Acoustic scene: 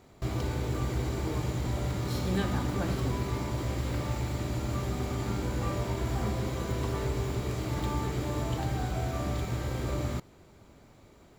cafe